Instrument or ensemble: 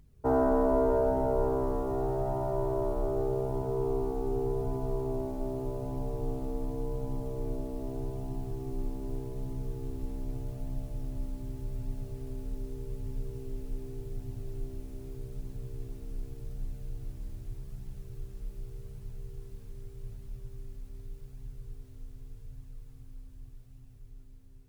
grand piano